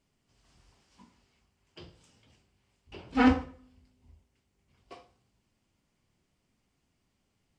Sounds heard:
light switch, wardrobe drawer open close